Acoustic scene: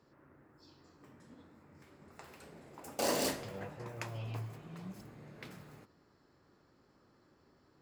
elevator